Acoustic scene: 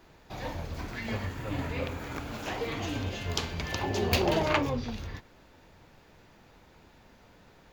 elevator